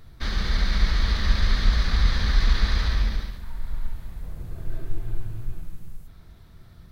This is a sustained spray of household air freshener, with the pitch lowered several steps in audacity and with a full dose of gverb. To me it sounds like some huge gas vent opening and closing. But really it's just a spray can being used and then the cap being put back on LOL!